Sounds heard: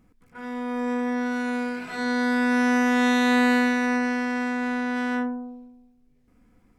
bowed string instrument, musical instrument, music